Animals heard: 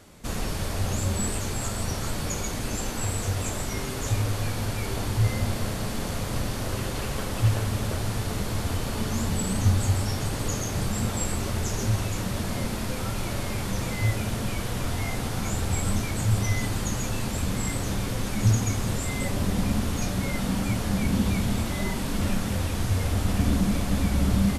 Andean Emerald, Yellow-backed Oriole